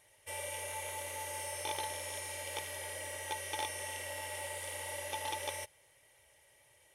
Seagate U5 - 5400rpm - Slow Spinup - BB
A Seagate hard drive manufactured in 2000 close up; spin up, writing, spin down.
(ST340823A)
disk, machine, drive, hard, hdd, seagate, rattle, motor